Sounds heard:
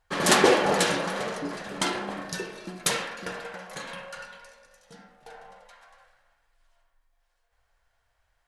crushing